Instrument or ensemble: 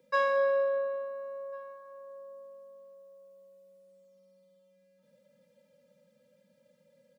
dan tranh